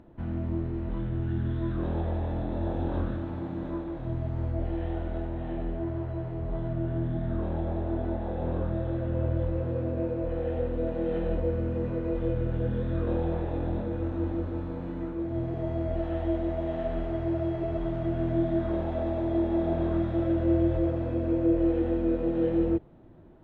A eerie, creepy and or sinister piece of music that I composed that is guaranteed to give you the heebie jeebies!
composition, creepy, eerie, eerie-music, film-score, haunted, horror, horror-film, music, phantom, scary, sinister, spooky, suspense, suspenseful